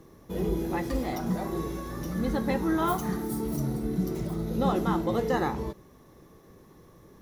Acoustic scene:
crowded indoor